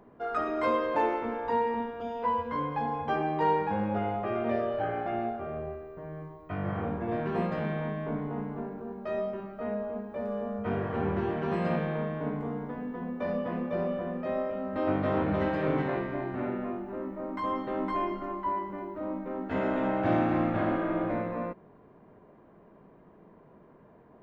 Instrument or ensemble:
solo piano